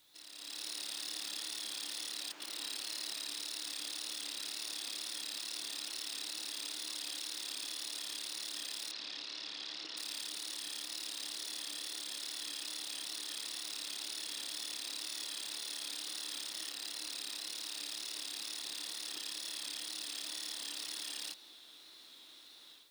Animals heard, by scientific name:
Anelytra tristellata